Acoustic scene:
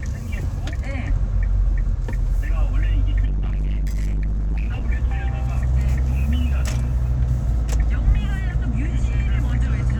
car